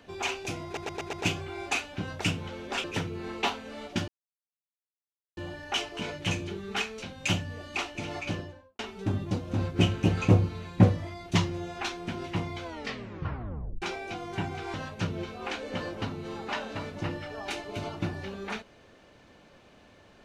BR 031 VN ethnic
North Vietnamese ethnic music.
Villagers perform north Vietnamese ethnic music, songs and dances.
Recorded in September 2008, with a Boss Micro BR.
ambience, music, people, dance, village, ethnic, Field-recording, North-Vietnam, instruments, drums, Vietnam